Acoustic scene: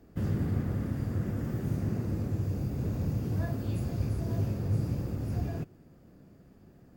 subway